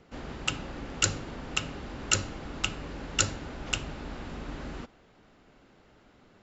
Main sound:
valve